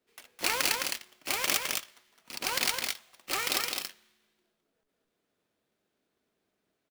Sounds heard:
tools